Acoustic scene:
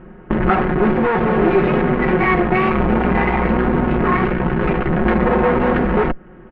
park